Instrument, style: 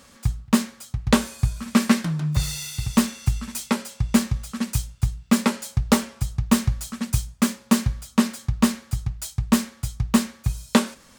drum kit, rock